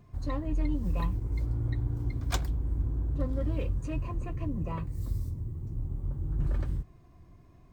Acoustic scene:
car